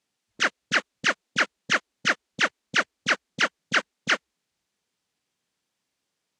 Shooting Laser
Space, Laser